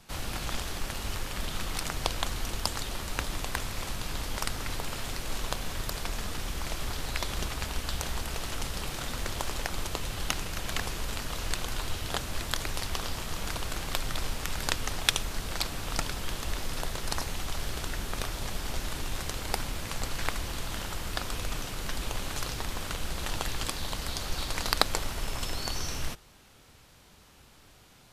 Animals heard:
Black-throated Green Warbler, Ovenbird